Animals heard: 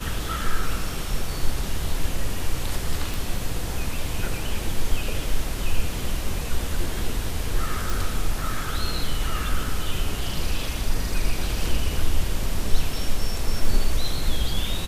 American Crow, American Robin, Black-throated Green Warbler, Eastern Wood pewee, Red Squirrel, Scarlet Tanager